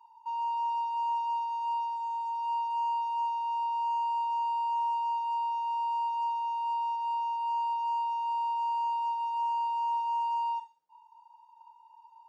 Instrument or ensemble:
baroque soprano recorder